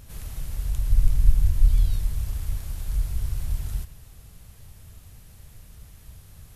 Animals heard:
Hawaii Amakihi